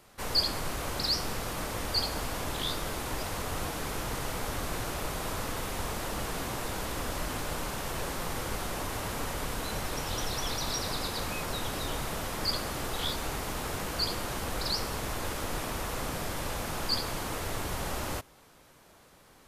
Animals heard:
Dusky Flycatcher, MacGillivray's Warbler